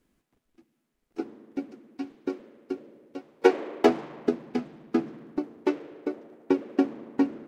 Microphone rhythmically tapped and set to a vocoder
rhythm, synth, vocoder